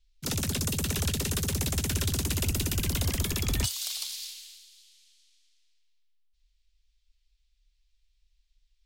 Future Machinegun
A synthesized sound that can be used for a future/alien weapon, with final
overheating included.
shot, snails, weird, sci-fi, digital, weapon, future, strange, laser, gun, sound-design, alien, abstract